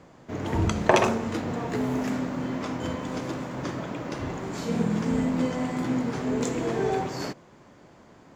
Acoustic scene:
restaurant